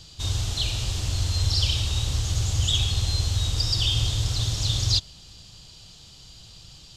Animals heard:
Black-capped Chickadee, Ovenbird, Red-eyed Vireo